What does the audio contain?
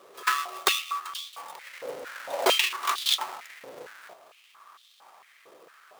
Sound taken during the international youth project "Let's go urban". All the sounds were recorded using a Zoom Q3 in the abandoned hangars U.S. base army in Hanh, Germany.
ambient, dark, deep, drone, effect, experimental, fx, germany, hangar, pad, recording, reverb, sampled, sound-design, soundscape, zoomq3